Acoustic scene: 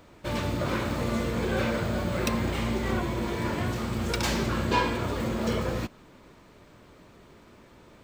restaurant